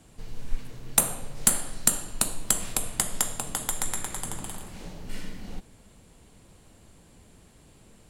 ping pong ball bouncing